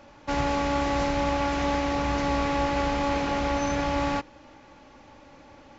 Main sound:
fan